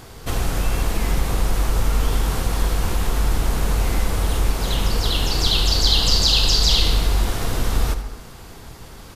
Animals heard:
Ovenbird, Red-breasted Nuthatch